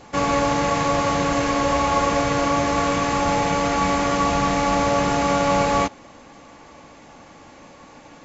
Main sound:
fan